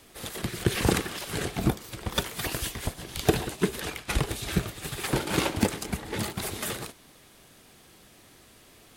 Unpack the gift box
karton, box, packet, geschenk, wrap, cardboard, gift, pappe, rustle, wrapping-paper, carton, case, papier, open, paper, unpack